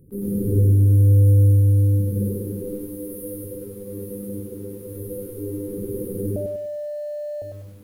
Loud sine wave sample with flange and phase changes,
and then processed with the harmonic generator in the
Audacity.